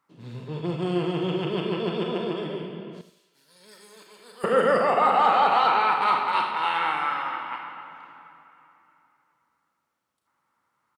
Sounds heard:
laughter, human voice